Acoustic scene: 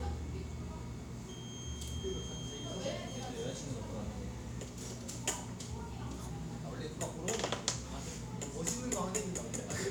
cafe